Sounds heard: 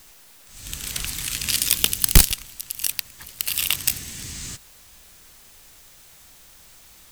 crack, wood